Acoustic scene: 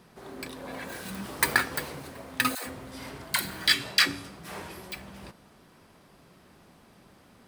restaurant